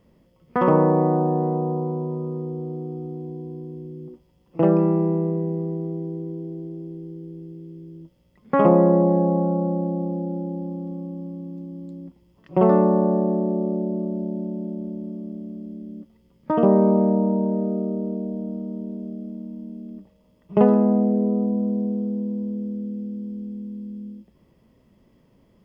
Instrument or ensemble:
electric guitar